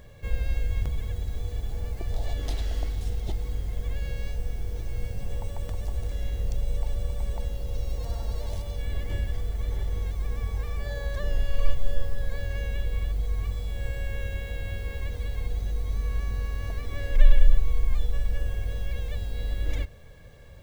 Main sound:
mosquito